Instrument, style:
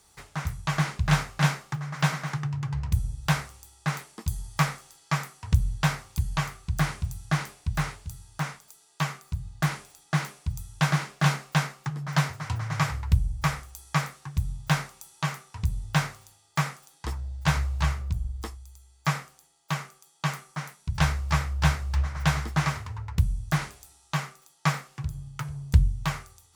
drum kit, rock